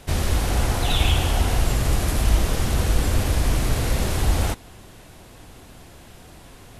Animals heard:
Red-eyed Vireo